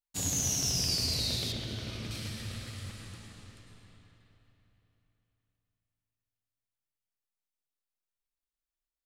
landing reverb
A landing effect obtained by using a Bicycle wheel
Requests about Original music or custom sound design packs
shuttle, space, moon, landing